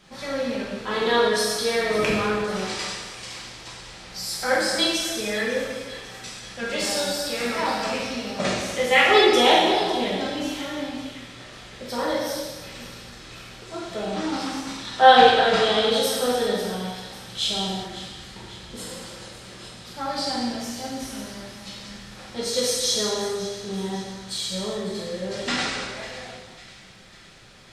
The snake display at the Busch Wildlife Sanctuary recorded with Olympus DS-40.